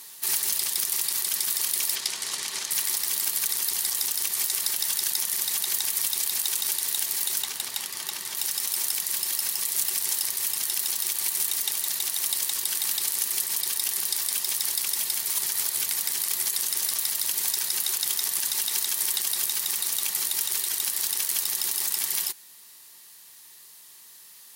This is the sound of a teletype I recorded at a moderate speed. There is no fade in or out since I wanted it easy to loop behind news voice overs.
I'm always eager to hear new creations!